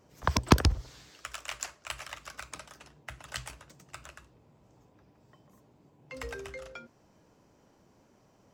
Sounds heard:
keyboard typing, phone ringing